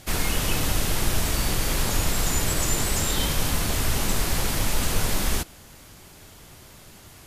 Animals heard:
Black-throated Green Warbler, Blackburnian Warbler, Blue-headed Vireo, Swainson's Thrush